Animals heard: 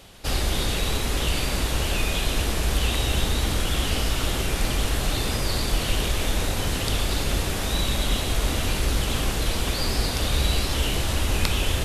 Eastern Wood-Pewee, unidentified bird